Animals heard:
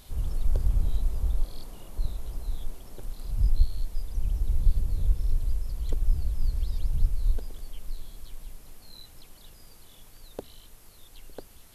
Eurasian Skylark